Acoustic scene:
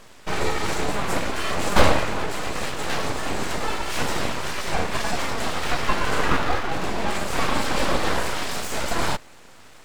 cafe